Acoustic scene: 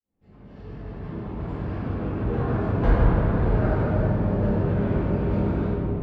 crowded indoor